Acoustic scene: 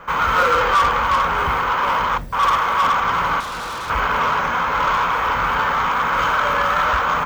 park